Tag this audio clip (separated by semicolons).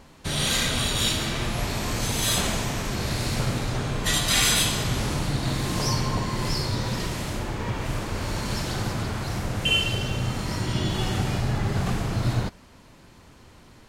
ambiance; ambience; constructing; field-recording; street